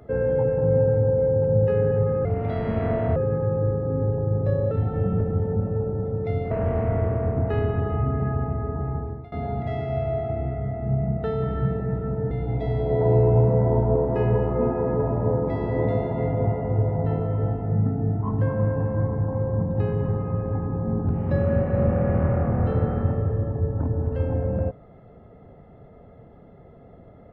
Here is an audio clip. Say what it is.
Made this sound with a base and a guitar.